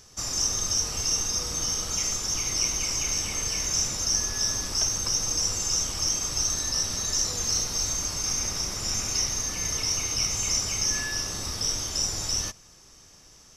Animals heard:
Black-throated Antbird, Cinereous Tinamou, White-winged Becard